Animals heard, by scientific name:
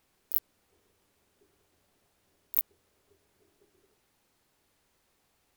Phaneroptera nana